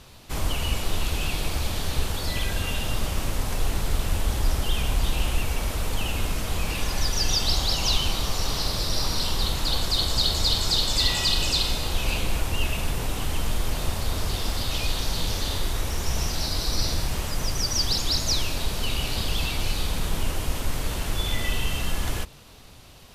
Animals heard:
American Robin, Chestnut-sided Warbler, Ovenbird, Red-eyed Vireo, Wood Thrush